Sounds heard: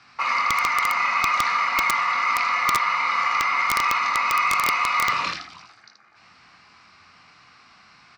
running water